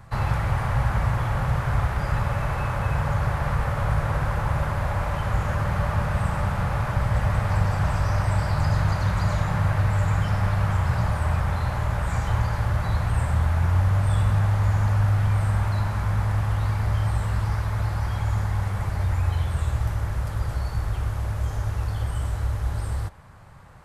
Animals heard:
Northern Cardinal, unidentified bird